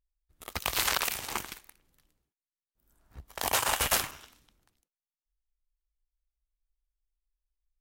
bite in crunchy bread
three different bites in chrunchy bread, pure recording with an highend dpa omni directional microphone, october 2018, no preprocessing, no filtering in postproduction,